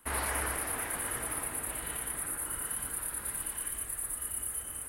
hereg hungary car passing by 2 20080712
Car passing by in front of the microphone. Recorded at a road near the village Héreg using Rode NT4 -> custom-built Green preamp -> M-Audio MicroTrack. Unprocessed.
car, cicades, crickets, hungary, night, passing-by, summer